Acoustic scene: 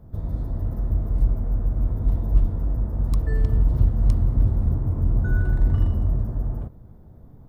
car